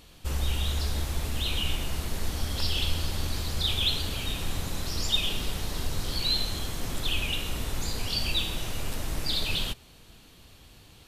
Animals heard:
Red-eyed Vireo